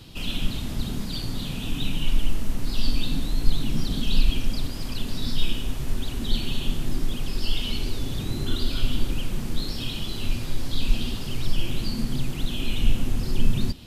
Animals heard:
American Crow, Eastern Wood pewee, Ovenbird, Red-eyed Vireo